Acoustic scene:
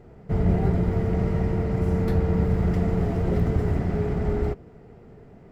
bus